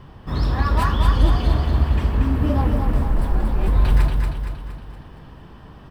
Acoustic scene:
park